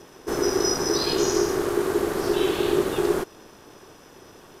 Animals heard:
Black-throated Green Warbler, Red-eyed Vireo